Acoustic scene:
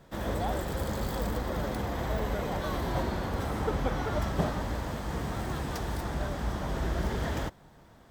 street